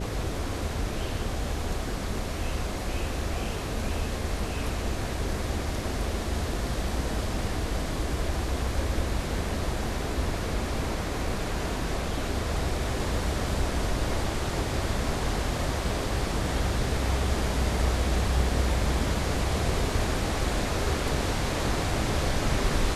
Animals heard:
Great Crested Flycatcher